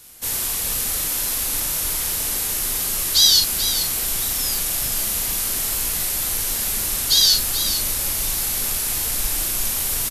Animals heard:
Hawaii Amakihi, Hawaiian Hawk